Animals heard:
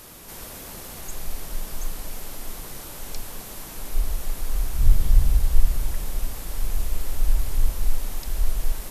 White-crowned Sparrow, unidentified bird